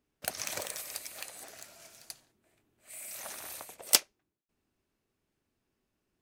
Measuring tape - pulling out and retracting.